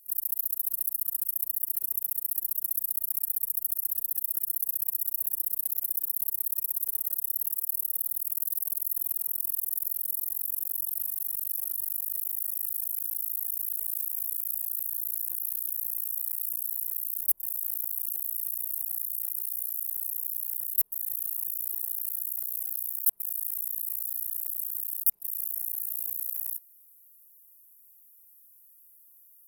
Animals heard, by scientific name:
Polysarcus denticauda